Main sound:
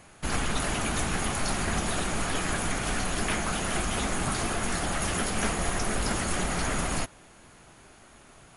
sneeze